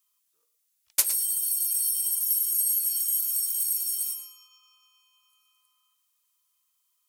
Omas Telefon 02
Recording of an old telephone I found at my grandmothers house. Its from about 1920-1930 and was recorded with a Tascam DR-40.
foley, Telefon, ring, bell, Telephone, old, Phone